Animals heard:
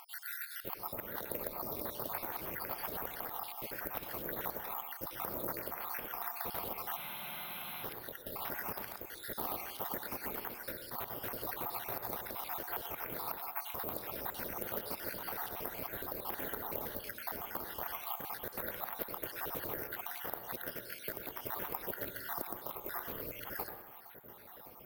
Black-throated Green Warbler